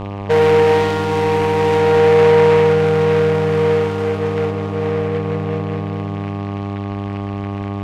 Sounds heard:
wind instrument and woodwind instrument, musical instrument, music